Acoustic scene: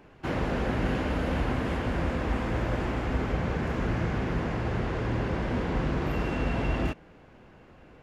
subway station